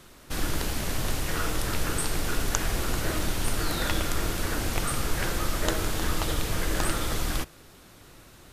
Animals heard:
American Crow, Red-winged Blackbird